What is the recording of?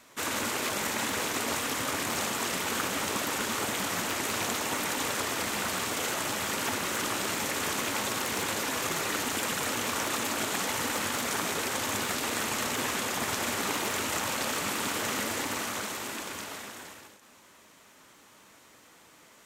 Water Flowing Through Very Close Rapids 1
Very close field recording of water flowing through some rapids in a creek.
Recorded at Springbrook National Park, Queensland with the Zoom H6 Mid-side module.